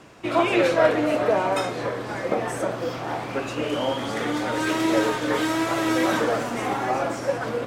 general ambience from bar
This is a recording of general ambience at the Folsom St. Coffee Co. in Boulder, Colorado. It includes the room tone, patrons conversing to each other, and the sounds of university students doing their homework.
ambience, coffee, shop, talking, wild